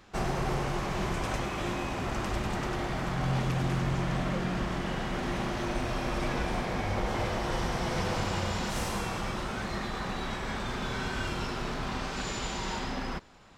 Ambience recorded in Berlin-Neukölln in summer. Evening sound with trains and coaches, some birds